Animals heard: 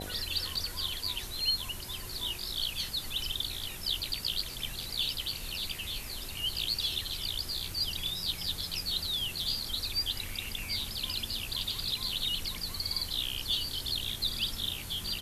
Erckel's Francolin, Eurasian Skylark